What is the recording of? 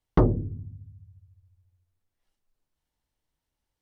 Shaman Hand Frame Drum 13
Shaman Hand Frame Drum
Studio Recording
Rode NT1000
AKG C1000s
Clock Audio C 009E-RF Boundary Microphone
Reaper DAW
bodhran, drum, drums, frame, hand, percs, percussion, percussive, shaman, shamanic, sticks